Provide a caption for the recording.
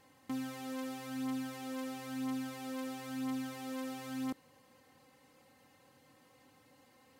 Synth Orchestra 3
This was made the same way as "Synth Orchestra 1" and "Synth Orchestra 2". (aka. combing a bunch of synth samples together.
synth-lead, electronic, synthesizer-lead, saw-wave, analog, sawtooth, synthesizer, synth-pad